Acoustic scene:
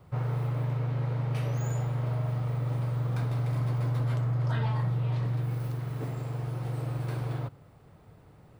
elevator